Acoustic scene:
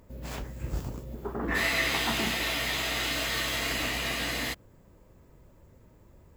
kitchen